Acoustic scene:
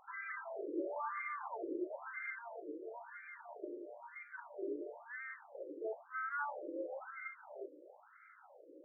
car